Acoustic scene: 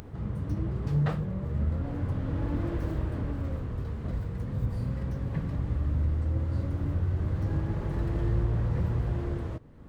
bus